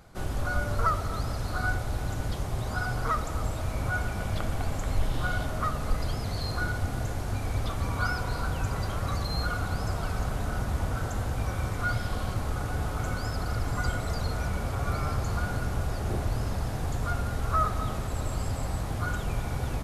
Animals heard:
Canada Goose, Eastern Phoebe, Golden-crowned Kinglet, Rusty Blackbird, unidentified bird